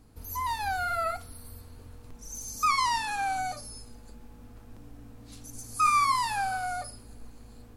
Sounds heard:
dog, domestic animals and pets, animal